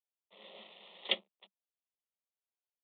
The sound of a metal window sliding closed.